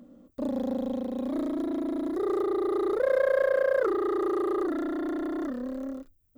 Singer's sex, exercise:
female, arpeggios